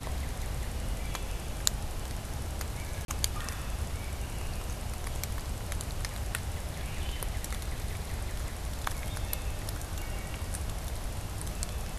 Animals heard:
Northern Cardinal, Red-bellied Woodpecker